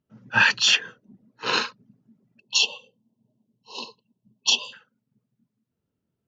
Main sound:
sneeze